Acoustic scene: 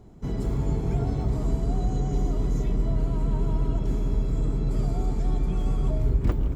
car